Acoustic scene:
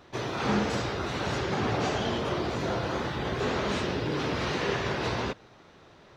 restaurant